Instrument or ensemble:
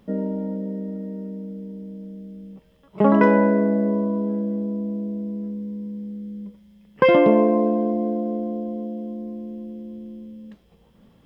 electric guitar